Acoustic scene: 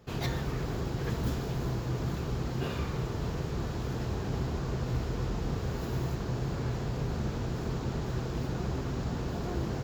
subway